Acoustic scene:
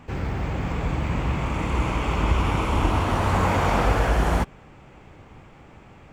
street